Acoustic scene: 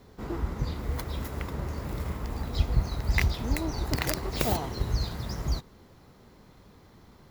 park